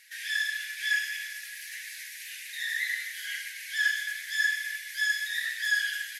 Recorded at the Dallas World Aquarium. This is a recording of three different species of toucans calling together. Red-billed, Keel-billed and Chesnut-mandibled Toucans can all be heard. This has been filtered to remove people talking, but the bird calls are still clear.
field-recording, tropical, exotic, zoo, jungle, toucan, birds, aviary, rainforest